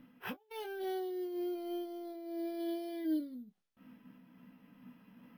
Animal Dog Hound Howl 01
Animal Dog Hound Howl
Animal, Dog, Hound, Howl